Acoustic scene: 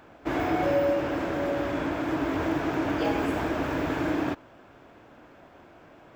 subway station